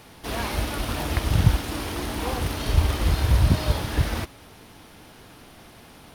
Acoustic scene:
park